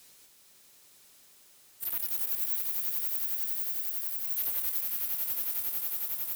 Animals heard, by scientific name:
Sorapagus catalaunicus